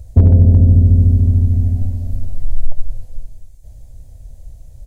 metal hit4
low, metal, hit